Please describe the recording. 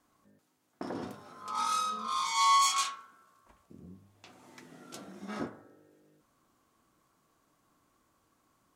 creaking dishwasher 3
My dishwasher's door is really creaking... Sounded very interesting to me.
Creak, squeak, Creaking